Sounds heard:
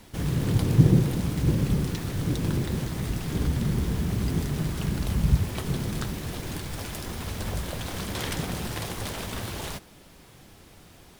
thunder, rain, water, thunderstorm